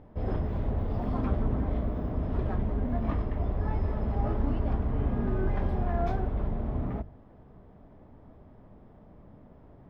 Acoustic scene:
bus